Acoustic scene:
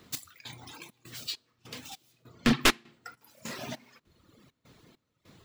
restroom